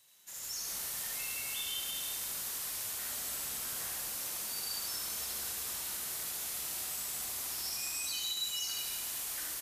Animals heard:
Hermit Thrush, Northern Parula